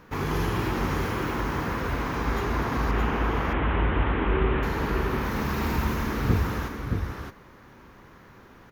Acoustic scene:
street